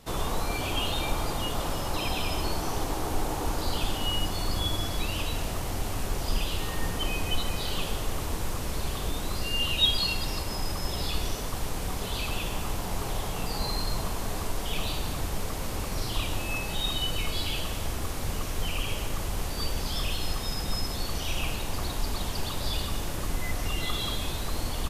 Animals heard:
Black-throated Green Warbler, Broad-winged Hawk, Eastern Wood pewee, Great Crested Flycatcher, Hermit Thrush, Ovenbird, Red-eyed Vireo